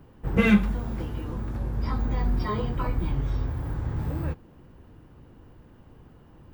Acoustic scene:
bus